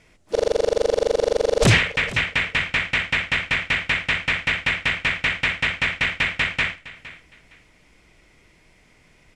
punch remake
A cool remix of a punch.
bang, battle, fight, punch, punching, series